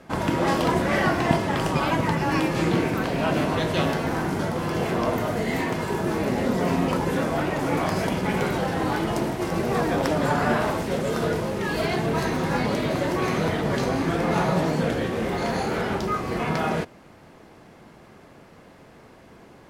120731 Venice AT Street 1 F 4824
A street teeming with tourists in the historic center of Venice, Italy.
Featuring lots of people speaking all kinds of languages, walking by, etc.
These are some recordings I did on a trip to Venice with my Zoom H2, set to 90° dispersion.
They are also available as surround recordings (4ch, with the rear channals at 120° dispersion) Just send me a message if you want them. They're just as free as these stereo versions.
mediterranian, field-recording, noisy, Italy, urban, Venezia, busy, Venice, city, people, atmo, bustling, tourist